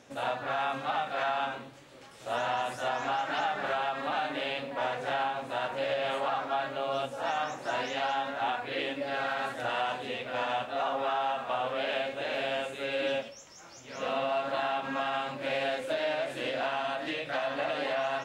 Buddhist monks chanting and prostrating themselves in front of Dungeshwari Temple in Gaya Bihar,, India.
Here, Buddhist monks are chanting and prostrating themselves in front of the Dungeshwari Temple, also known as Mahakala Cave, (where Buddha starved himself while meditating during 6 to 7 years). In the background, you can also hear some birds and sounds from the surrounding.
Fade in/out applied in Audacity.
Please note that this audio file is extracted from a video kindly recorded in February 2019 by Dominique LUCE, who is a photographer.